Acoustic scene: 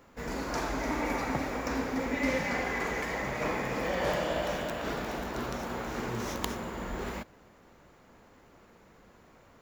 subway station